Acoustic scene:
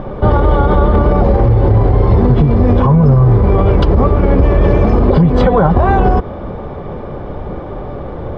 car